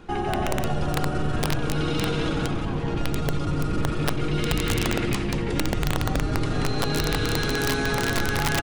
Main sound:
singing